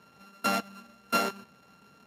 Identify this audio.
zulu 90 CG key chop
Reggae rasta Roots
rasta, Roots, Reggae